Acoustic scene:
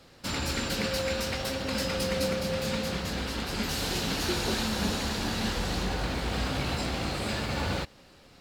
street